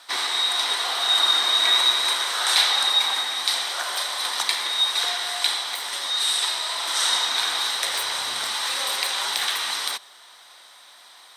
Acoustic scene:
subway station